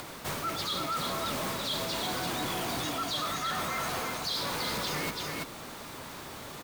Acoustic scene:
park